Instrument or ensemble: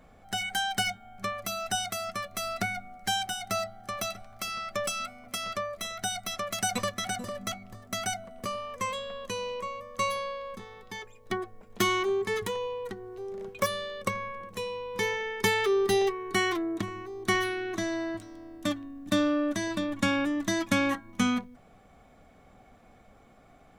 acoustic guitar